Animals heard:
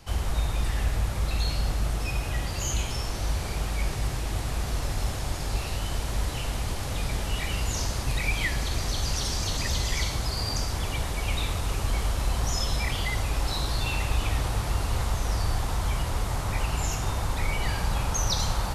Gray Catbird, Ovenbird